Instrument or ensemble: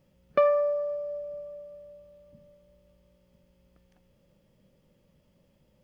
electric guitar